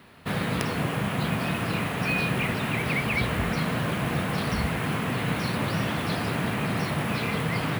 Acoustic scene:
park